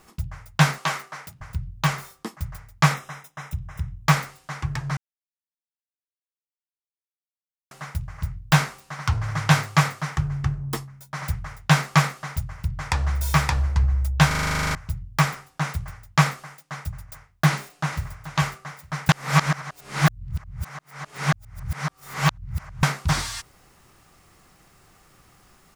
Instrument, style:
drum kit, latin